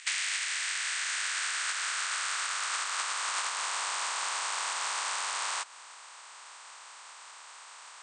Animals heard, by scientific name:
Neoconocephalus triops